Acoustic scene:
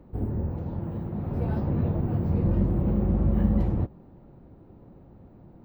bus